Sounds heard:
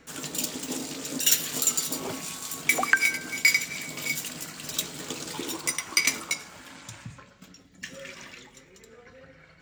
cutlery dishes, phone ringing, running water